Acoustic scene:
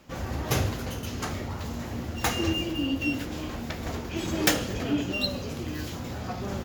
subway station